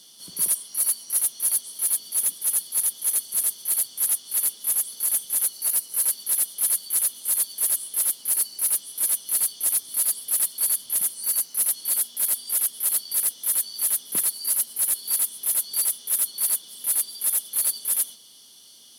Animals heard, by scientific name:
Liara magna